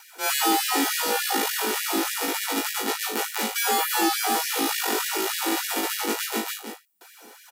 Retro Melodic Tune 27 Sound
Heavy melodic tune.
Thank you for the effort.
old, sample, tune, effect, original, retro, heavy, cool, computer, game, school, sound, melody, melodic, 8bit